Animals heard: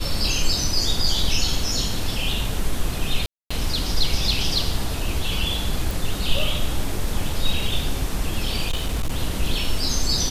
Indigo Bunting, Ovenbird, Red-eyed Vireo